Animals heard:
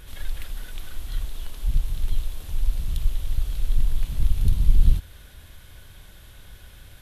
Erckel's Francolin, Hawaii Amakihi